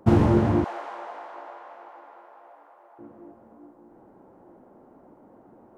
Made with NI Massive